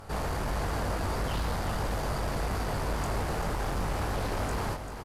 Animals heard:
unidentified bird